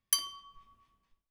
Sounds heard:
dishes and pots and pans, glass, bell, domestic sounds and home sounds